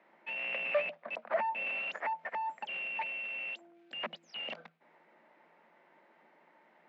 About 10 years ago my friend gave me a guitar he found in the garbage. This is one of the horrible and interesting sounds it would make. These sounds were recorded originally onto a cassette tape via my Tascam Porta07 4-track. This sound is also similar to numbers 5 and 6, but more "broken" sounding.
guitar, harsh, feedback, broken, distortion